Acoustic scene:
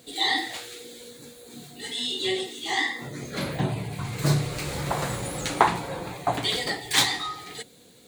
elevator